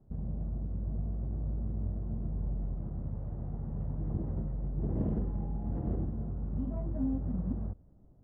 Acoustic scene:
bus